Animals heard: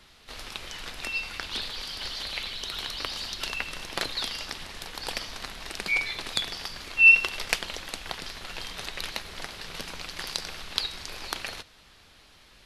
Hawaii Creeper, Iiwi